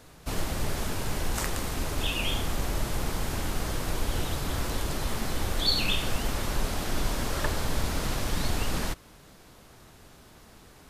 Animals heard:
Ovenbird, Red-eyed Vireo